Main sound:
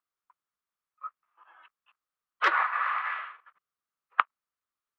sneeze